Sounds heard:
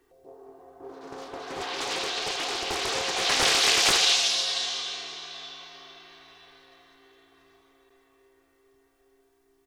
crash cymbal, cymbal, percussion, musical instrument, music